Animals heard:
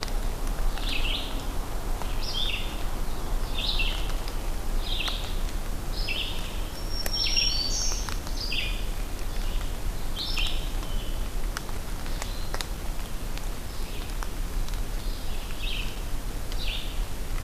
Black-throated Green Warbler, Red-eyed Vireo